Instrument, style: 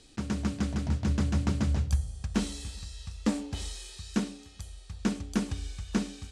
drum kit, blues